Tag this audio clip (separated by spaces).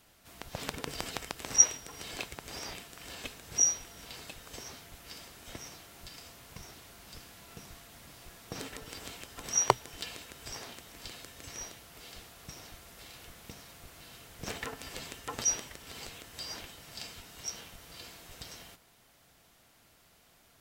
esmuc garbage pipe rubbish trash